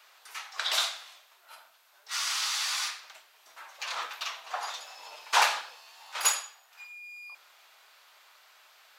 Bus Closing Door
We are inside a bus. Outside, a silent square, sunday morning. The driver let us record from the inside and closed the door for us
barcelona, bus, closing, door